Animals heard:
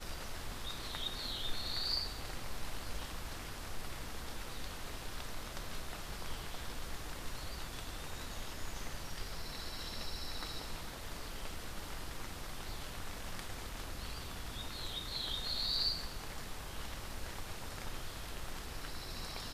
Black-throated Blue Warbler, Brown Creeper, Eastern Wood pewee, Pine Warbler